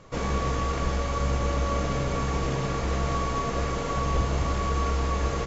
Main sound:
fan